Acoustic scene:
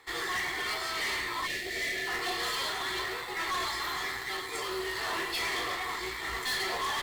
crowded indoor